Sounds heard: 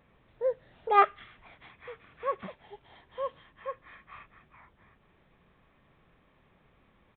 speech, human voice